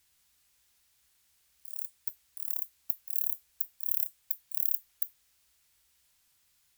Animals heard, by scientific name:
Barbitistes ocskayi